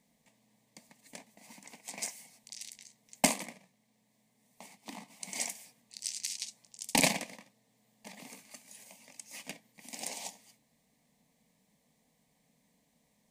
DiceRollingSounds Cardboard
This file contains the sounds of various dice rolling on a cardboard surface. It is less obvious what die type is rolling or the number because of the muting effect of cardboard.
Dice rolling sounds. Number of dice: 1, 5, and 10+ samples. Type of dice: d2 (coin), d4, d6, d8, d10, d12, d20, d100 (two d10's). Rolling surfaces: wood, tile, and glass.
d10, d100, d12, d20, d4, d6, dice, die, game, roll, rolling, rpg, throw, throwing